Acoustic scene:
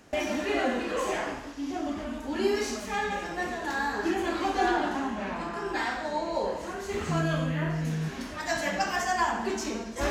crowded indoor